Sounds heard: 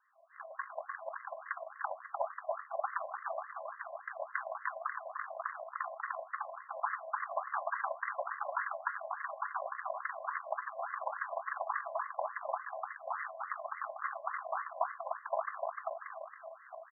keyboard typing